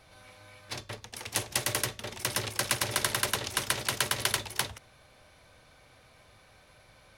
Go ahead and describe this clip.
Interaction with Olympia Carrera De Luxe electronic typewriter.
0'00" Boot-up sequence
0'10" Typing
0'33" Isolated CR/LF
0'35" A few isolated keystrokes
0'38" Some more typing
0'47" Correction tape operation
0'54" Line feeds
0'56" Form feed
1'09" On/off switch flip